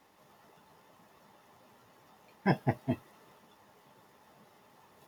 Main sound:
laughter